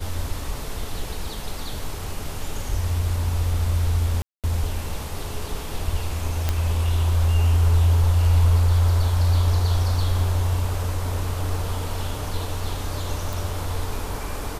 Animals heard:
Black-capped Chickadee, Ovenbird, Scarlet Tanager